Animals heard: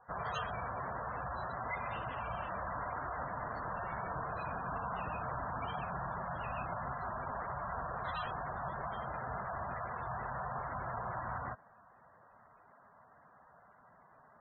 Common Grackle, Red-winged Blackbird, Swamp Sparrow, Yellow Warbler